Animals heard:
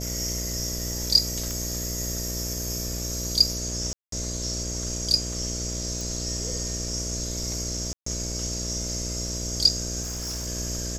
Amazonian Motmot, Black-faced Antthrush, Buff-throated Woodcreeper, Hauxwell's Thrush, Rufous-fronted Antthrush